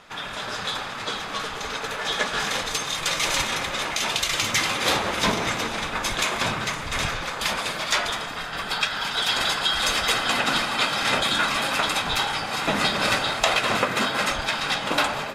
Tractor is pulling stone picker in the field. Recorded with Sony ICD-UX200 in windy conditions. Microphone setting "low" Distance approximately 10-15 meters. Very loud sound.
field, recording